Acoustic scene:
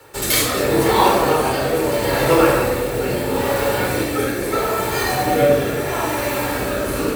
cafe